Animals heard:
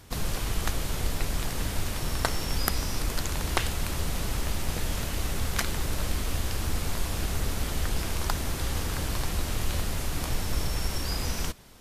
Black-throated Green Warbler